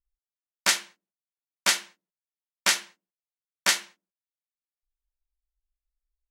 O Clicky Snare
I took a snare hit from a song I recorded on and gated it to be clicky. Enjoy
clicky-snare, pop-snare, snare-drum